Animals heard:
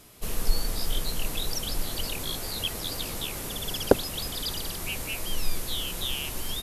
Eurasian Skylark